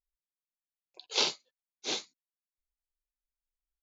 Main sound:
sniff